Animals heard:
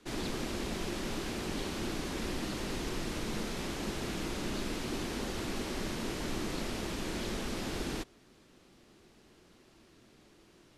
House Finch